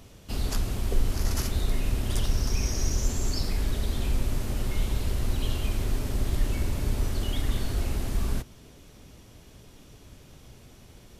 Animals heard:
Northern Parula, Red-eyed Vireo